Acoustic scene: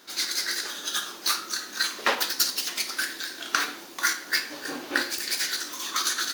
restroom